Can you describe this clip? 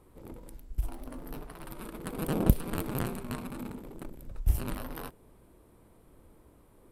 Table tennis ball rolling on a stone bathroom floor and inside a bathtub.